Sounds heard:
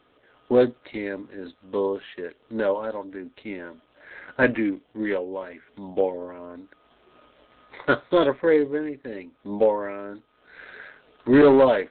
male speech and man speaking, speech, human voice